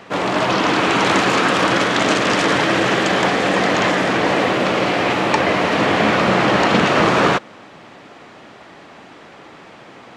Ambiente - maquinaria cantera
machines on a quarry
MONO reccorded with Sennheiser 416
machine, quarry, quarry-machine, stone